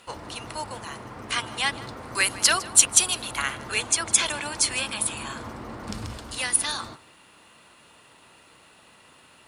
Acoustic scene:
car